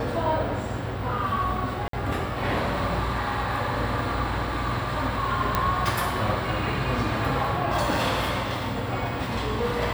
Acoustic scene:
cafe